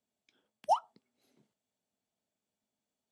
A quick water droplet sound.
water, drop, boop, faucet